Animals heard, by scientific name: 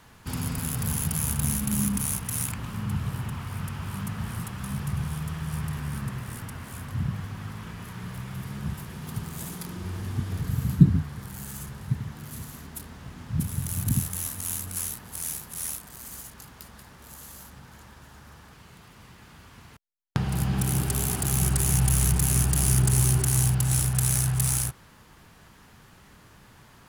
Chorthippus mollis